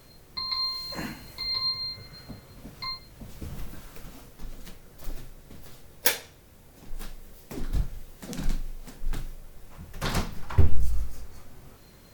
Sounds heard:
footsteps, light switch, phone ringing, window open close